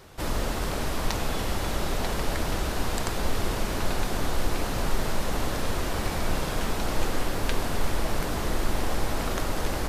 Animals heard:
Hermit Thrush